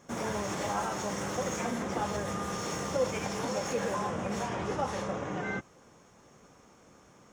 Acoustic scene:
subway